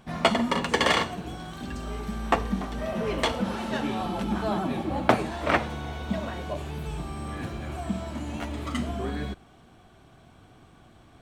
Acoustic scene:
crowded indoor